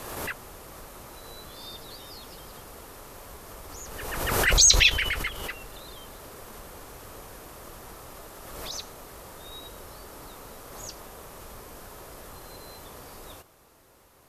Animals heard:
American Robin, Hermit Thrush, White-crowned Sparrow